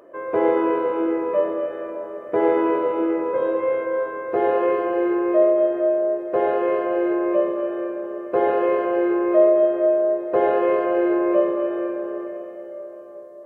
lonely piano7 60bpm
ambience, ambient, background, cinematic, dramatic, film, horror, instrument, interlude, loop, mood, music, piano, spooky, suspense, trailer